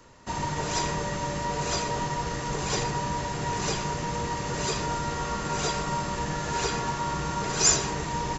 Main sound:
slide rail